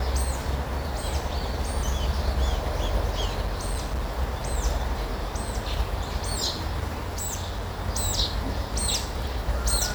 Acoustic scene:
park